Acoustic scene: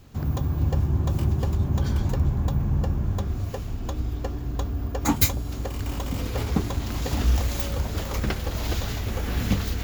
bus